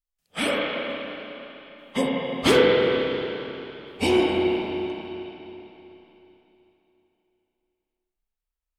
AS016231 Short Exertion
voice of user AS016231
human, male, voice